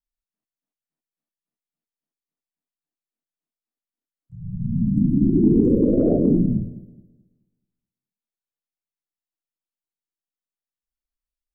140 bpm ATTACK LOOP 1 ELEMENT 9 mastererd 16 bit
140bpm, beat, drumloop, techno